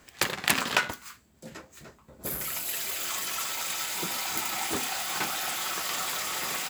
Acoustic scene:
kitchen